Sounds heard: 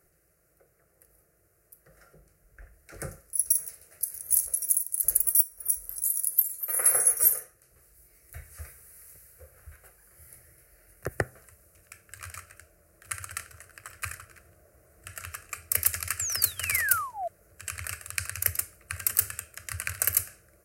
door open close, footsteps, keyboard typing, keychain